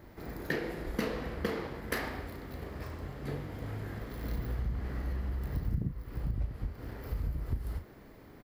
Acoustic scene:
residential area